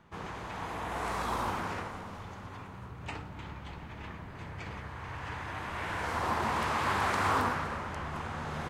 Recorded along the side of Peacekeeper's Way, known locally as the "Sydney Bypass." Includes a few really nice big trucks passing in the first half of the recording. Throughout the recording, you can occasionally hear a tractor's frame rattling and faint reverse "beep beep" sound; there was construction being done behind me at the time.
At the very end, you can hear me talking to one of the construction workers as they come up to me to ask what I was doing squatting down behind the highway guardrail like a wingnut... ;) That's why I created the second recording, "Highway 2," but I decided to provide this one as well because of those nice big trucks passing in this one.
ambiance, ambient, car, cars, city, driving, field-recording, freeway, highway, motorway, noise, road, street, traffic, truck, trucks, urban